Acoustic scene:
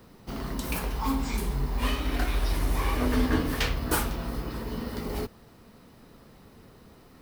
elevator